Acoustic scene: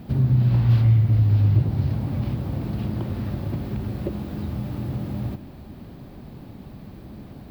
car